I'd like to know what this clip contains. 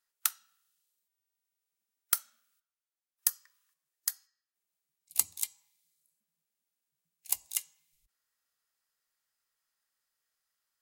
Recording of three different lamps turning on and off.